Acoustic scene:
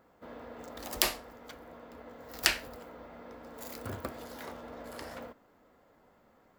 kitchen